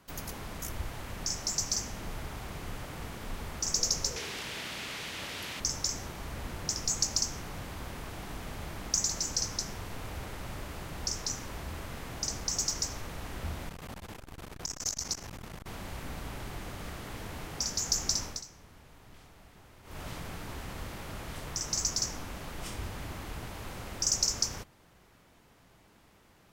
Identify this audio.
D790 Vogels voor de molen loop
I stayed in an old watermill in Brittany this autumn, and recorded the late-afternoon silence and birdsongs. Relaxing! Some soft noises from the house can be heard.